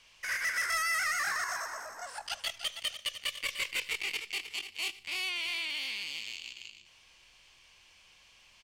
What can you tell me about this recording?
moan5 ECHO HIGH PITCH
moan 5 is like a witch cackle, this is the high pitch version. Done in audiocity by Rose queen of scream.
haunted, creepy, halloween